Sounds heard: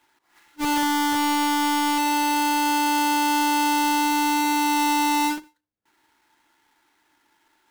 wind instrument and woodwind instrument, musical instrument, music